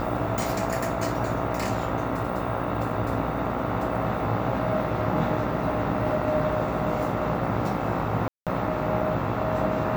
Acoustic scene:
elevator